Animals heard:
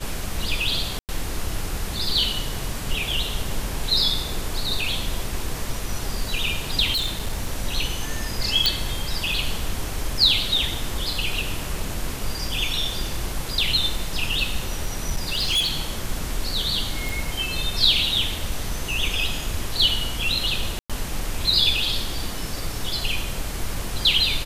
Black-throated Green Warbler, Blue-headed Vireo, Hermit Thrush, Red-eyed Vireo